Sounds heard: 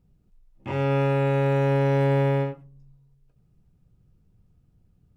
bowed string instrument, musical instrument, music